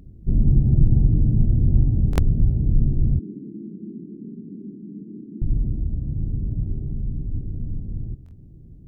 Large Spaceship Flyby 001
Sound effect resembling the passing by of a large object. Created using granular synthesis in Cubase 7.
Ambient, Spaceship